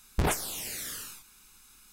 Sounds like when one lets go of a balloon that they're pinching shut and it flies around as it's deflating, or that sound could resemble some sort or rocket-launcher being fired. Created using SFXR most likely by clicking the "randomize" button
8-bit, 8bit, arcade, Firearm, Game, Gun, retro, sfx, sfxr, Shoot, Shooting, Spring, Video, Video-Game